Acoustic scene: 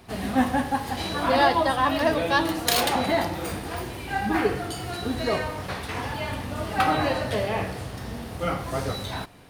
restaurant